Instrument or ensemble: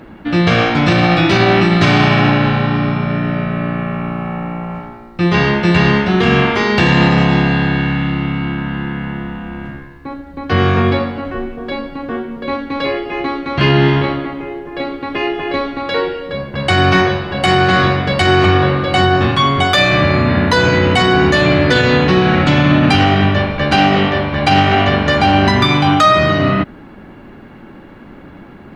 solo piano